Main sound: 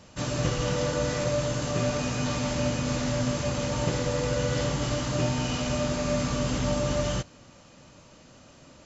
slide rail